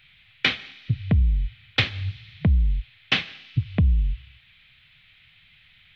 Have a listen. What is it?
Hip-hop sex drum.
Synth:Ableton Live,Kontakt.
loop, drum, Hip-hop, beat, sex, quantized, bass, drum-loop, dance, original, percs, percussion-loop, rhythm